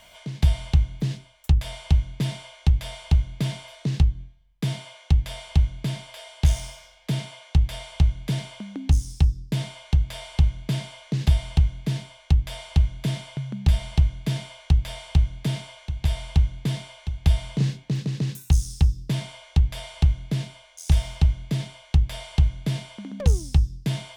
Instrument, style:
drum kit, rock